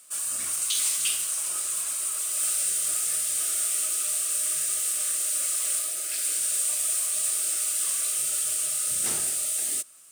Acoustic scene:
restroom